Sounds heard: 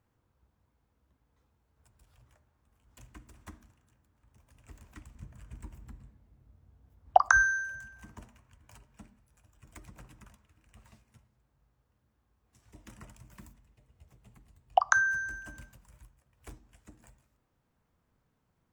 keyboard typing, phone ringing